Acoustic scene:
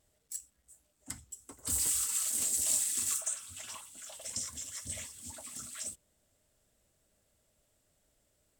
kitchen